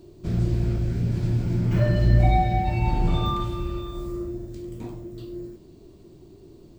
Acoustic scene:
elevator